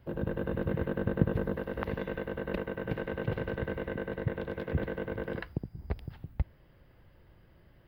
Recording of a steam iron in use